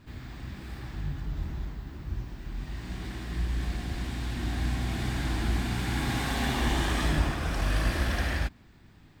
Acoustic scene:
residential area